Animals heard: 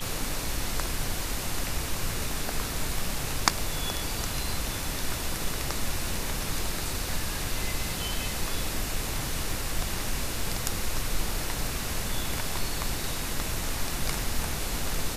Hermit Thrush